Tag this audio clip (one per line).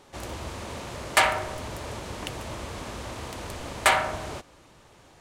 metal
dribbling
swoosh
river
beating
sheet